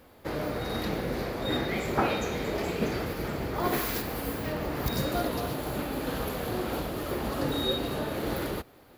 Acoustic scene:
subway station